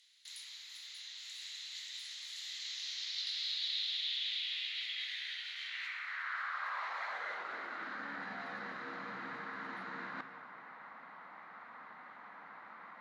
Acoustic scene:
street